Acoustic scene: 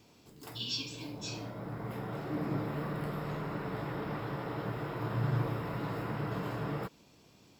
elevator